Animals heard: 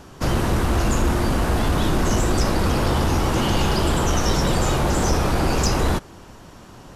Rufous-capped Warbler